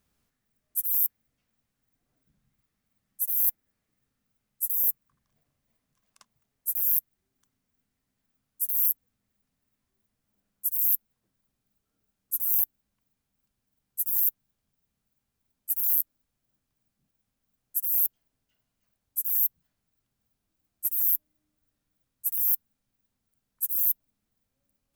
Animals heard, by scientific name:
Ephippiger diurnus